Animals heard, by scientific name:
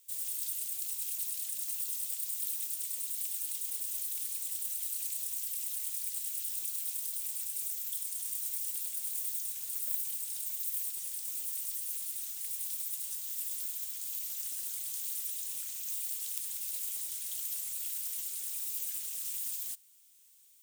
Phaneroptera nana